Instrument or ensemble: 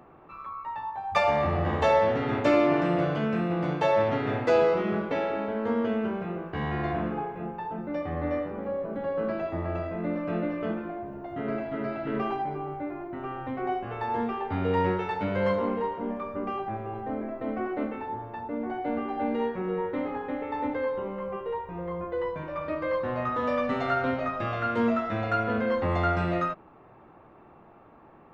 solo piano